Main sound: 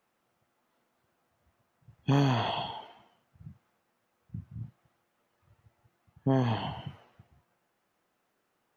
sigh